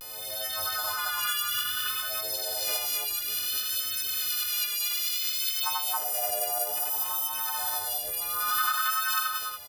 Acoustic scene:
restroom